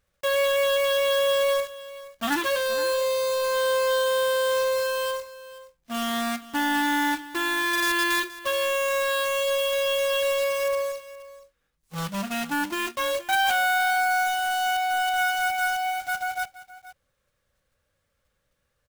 ORTF Clarinet#01
ORTF stereo microphone positioning of clarinet.
clarinet, jazz, microphone, ortf, stereo